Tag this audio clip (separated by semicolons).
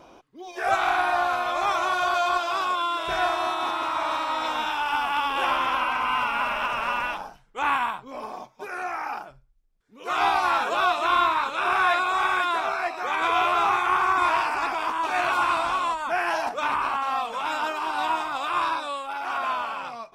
sad; cheer; victory; english; game; group; speak; vocal; shout; chant; happy; scream; voice; language; cartoon; animal; game-voice; character